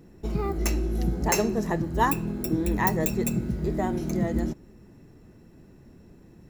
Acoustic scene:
restaurant